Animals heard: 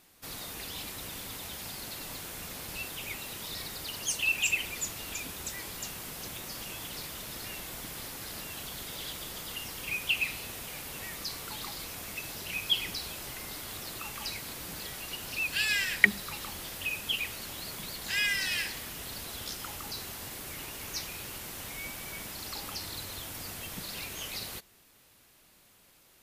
Common Bulbul, Red-faced Crombec, Scarlet-chested Sunbird, Speckled Mousebird, White-bellied Go-away-bird